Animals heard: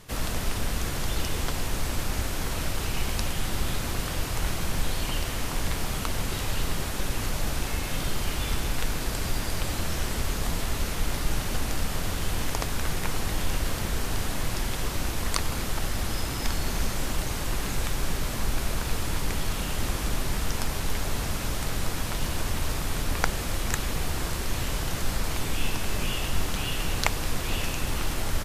Black-throated Green Warbler, Great Crested Flycatcher, Red-eyed Vireo, Wood Thrush